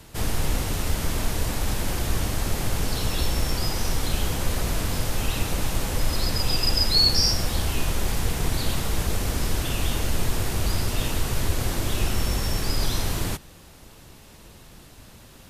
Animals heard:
Black-throated Green Warbler, Red-eyed Vireo